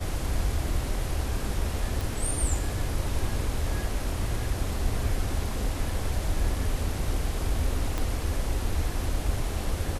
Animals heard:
unidentified bird